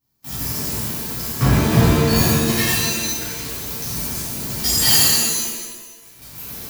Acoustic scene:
kitchen